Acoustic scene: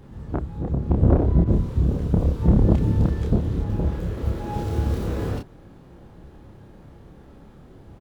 park